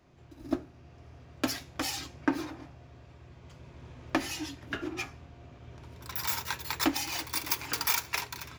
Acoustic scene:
kitchen